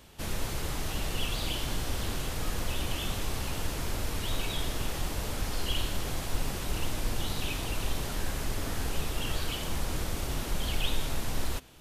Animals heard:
Red-eyed Vireo